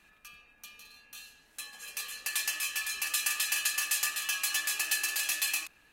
SchoolBell Regenboog Sint-Jans-Molenbeek Belgium
Sound of the school bell form 'De Regenboog' school in Sint-Jans-Molenbeek, Brussels, Belgium.
Belgium, Sint-Jans-Molenbeek, School-Bell